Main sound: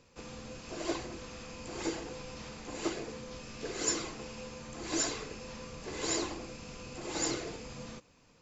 slide rail